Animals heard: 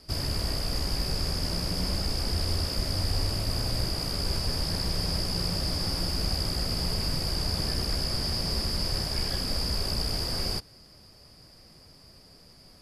American Robin